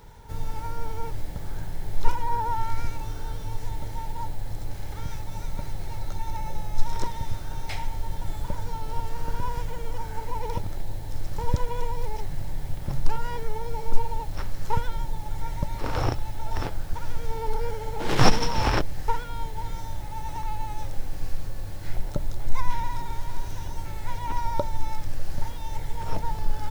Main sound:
mosquito